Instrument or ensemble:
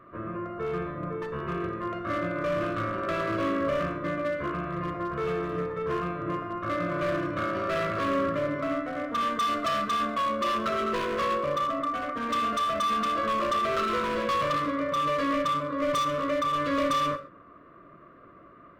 solo piano